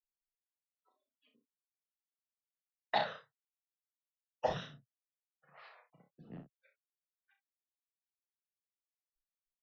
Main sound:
cough